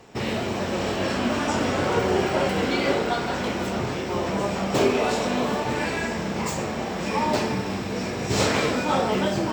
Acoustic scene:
cafe